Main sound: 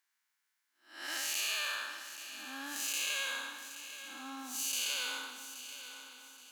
sneeze